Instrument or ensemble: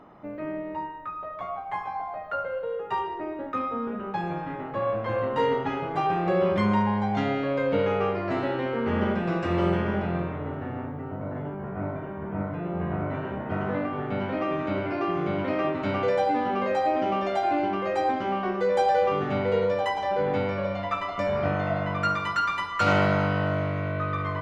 solo piano